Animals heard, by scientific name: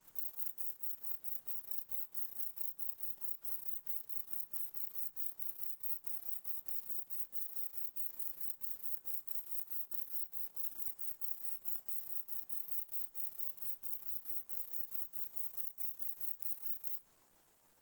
Platycleis intermedia